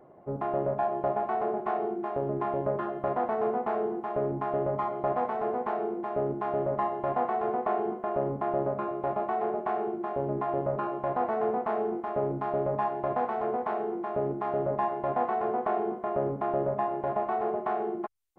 the bleeps
Loop phrase made with Korg Triton patch.